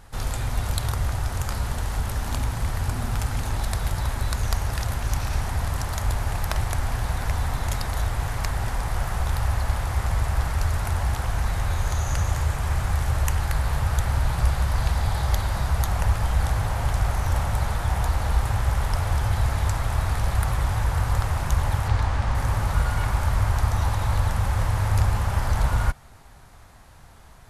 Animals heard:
Blue-winged Warbler